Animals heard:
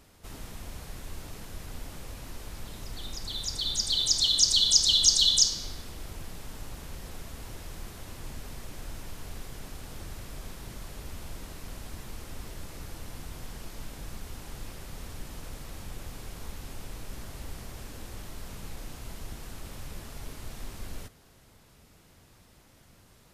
Ovenbird